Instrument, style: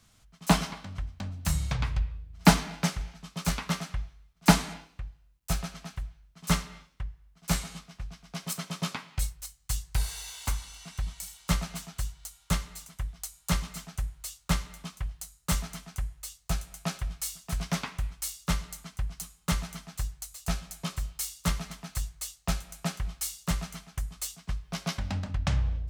drum kit, dance